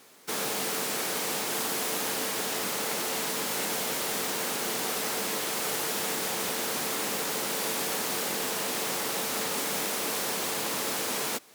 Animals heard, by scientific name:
Chorthippus brunneus